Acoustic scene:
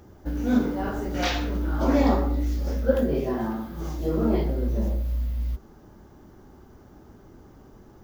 crowded indoor